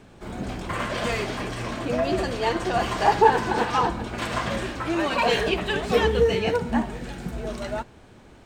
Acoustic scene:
crowded indoor